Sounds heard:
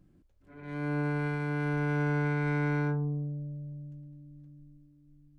bowed string instrument, musical instrument, music